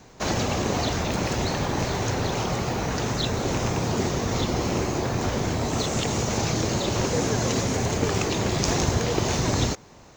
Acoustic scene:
park